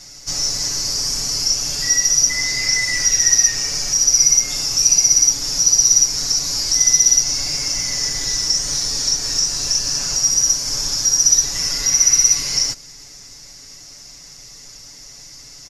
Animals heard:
Black-faced Antthrush, Buff-breasted Wren, Hauxwell's Thrush, Plumbeous Antbird